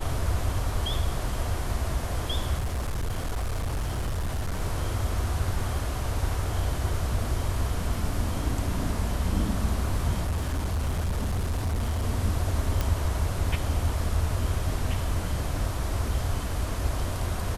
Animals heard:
Common Grackle